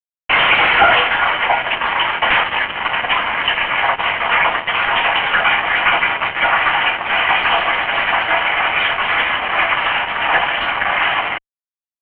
Pee, flush, handwash
Me peeing, flushing the toilet and washing my hands
Recorded on an iPhone 4S with a Tascam iM2 Mic using Audioshare App